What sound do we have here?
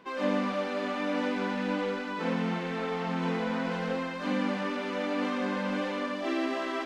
synth symphony loop 119bpm